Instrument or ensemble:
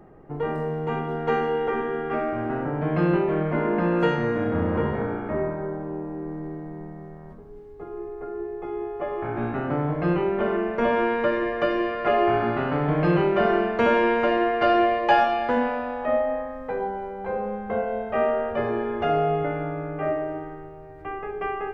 solo piano